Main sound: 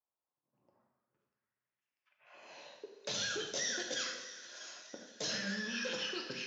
cough